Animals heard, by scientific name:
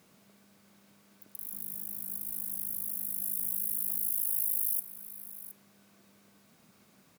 Orchelimum nigripes